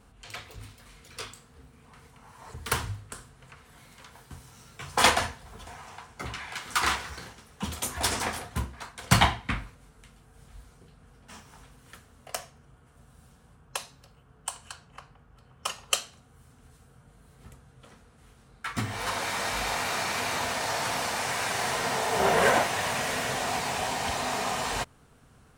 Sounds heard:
door open close, keychain, light switch, vacuum cleaner